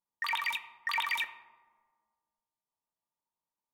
Ringing ringtone
Created with a sound i made but used DirectWave from FL studio to change it into a sci-fi sounding ringtone. Recorded From FL Studio 20 to Audacity, Processed in Audacity.
Ring, high-pitch, quick, effect, sound, sci-fi, ringing, effects, rings, reverb, ringtones, ringtone, fx